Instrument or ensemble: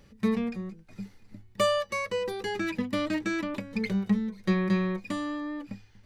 acoustic guitar